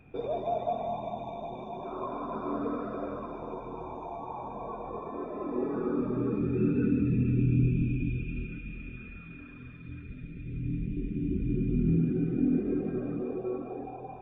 ambience on planet Zambiana
ambient, synth